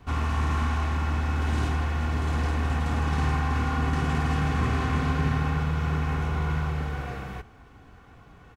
Tractor And Topper Compressed
A stereo field-recording of a Renault tractor on rough terrain with a flail topper operating behind it . Rode NT4 > FEL battery pre-amp > Zoom H2 line-in.
pastoral, xy, stereo, farm, flail, agricultural, rural, tractor, machinery, grassland, field-recording, topper, mower, diesel, field